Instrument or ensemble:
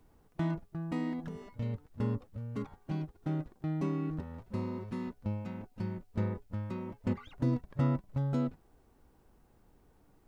acoustic guitar